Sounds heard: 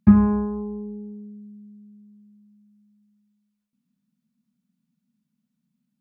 bowed string instrument, musical instrument, music